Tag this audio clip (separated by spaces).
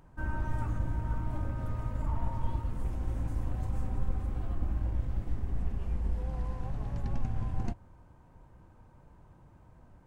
geo-ip islam-prayer istanbul uskudar turkey ezan boat